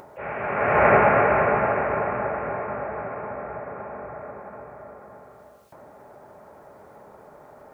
underwater explosion effect with reverb